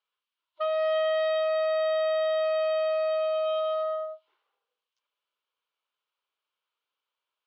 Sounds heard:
wind instrument and woodwind instrument, musical instrument, music